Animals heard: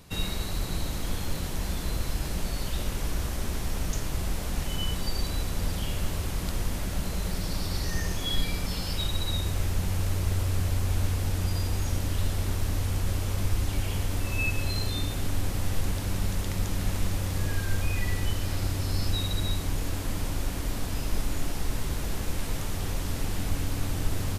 Black-throated Blue Warbler, Black-throated Green Warbler, Hermit Thrush, Winter Wren